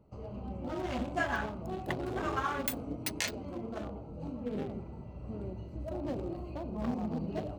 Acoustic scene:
restaurant